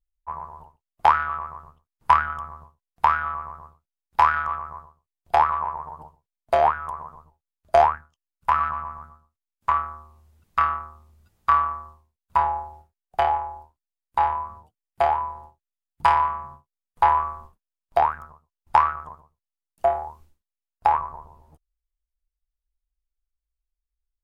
Jaw Harp
Cartoon boing sounds.
Recorded with Zoom H4n
jaw, funny, jew, silly, mouth, bounce, cartoon, twang, boing, harp